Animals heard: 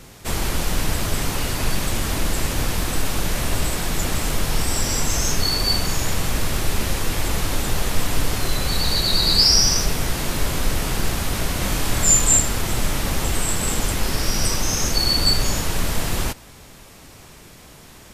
Black-throated Blue Warbler, Black-throated Green Warbler, Golden-crowned Kinglet